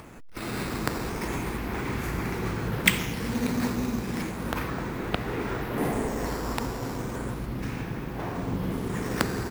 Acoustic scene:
elevator